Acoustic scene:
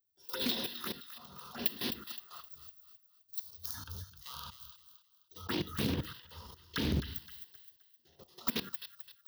kitchen